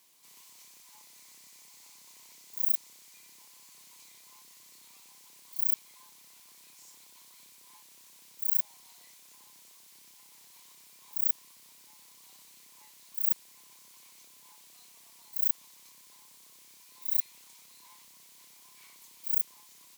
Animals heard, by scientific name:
Pterolepis spoliata